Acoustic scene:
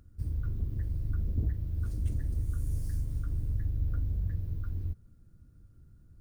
car